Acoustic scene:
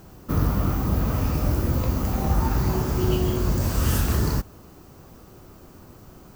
residential area